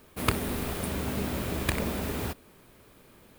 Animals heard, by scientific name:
Poecilimon hamatus